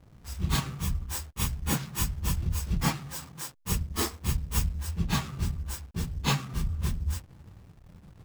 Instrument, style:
drum kit, rock